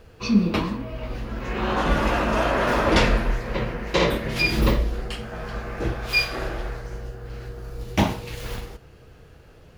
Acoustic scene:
elevator